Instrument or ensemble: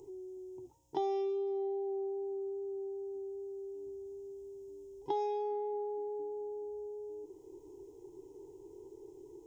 electric guitar